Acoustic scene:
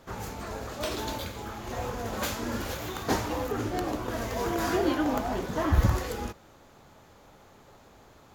crowded indoor